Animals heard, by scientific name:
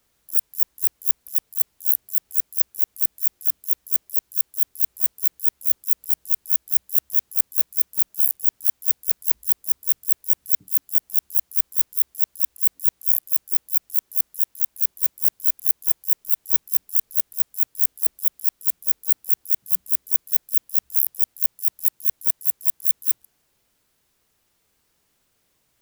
Metrioptera saussuriana